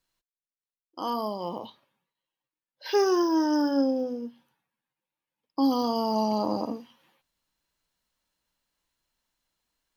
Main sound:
sigh